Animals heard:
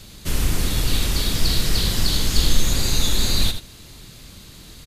Black-and-white Warbler, Ovenbird, Red-eyed Vireo, Veery